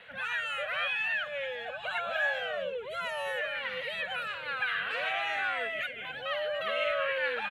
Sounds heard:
cheering, human group actions